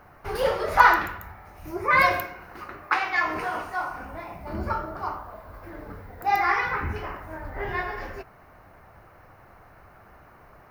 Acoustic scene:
crowded indoor